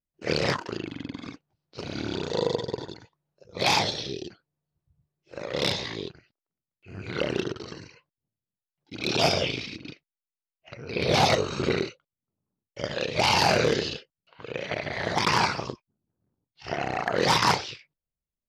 monster snarls 4
A more attack-y sounding monster snarl
animal, beast, creature, growl, hound, monster, snarl